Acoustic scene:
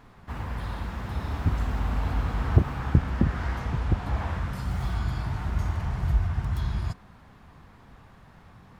car